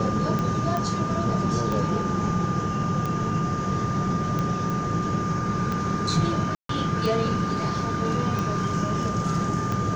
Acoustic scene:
subway